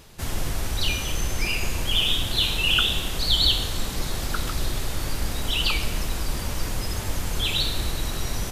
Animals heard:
Black-throated Green Warbler, Red-eyed Vireo, Scarlet Tanager, Winter Wren